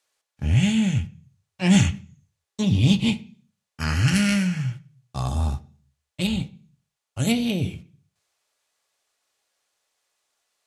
Small Smurf Noises
You roamed a forest and suddenly meet a little man who likes to make random noises. A classic, right?
little, pitch, rpg, small, smurf, voice